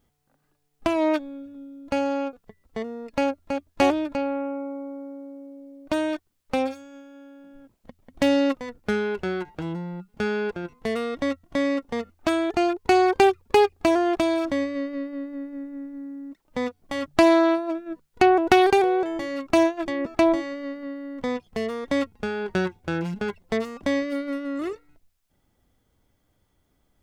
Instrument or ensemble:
acoustic guitar